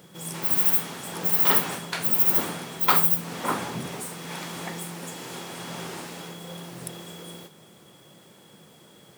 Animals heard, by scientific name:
Eupholidoptera smyrnensis